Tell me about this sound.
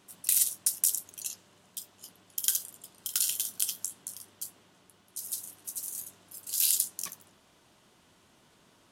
The sound of small stones
small, sound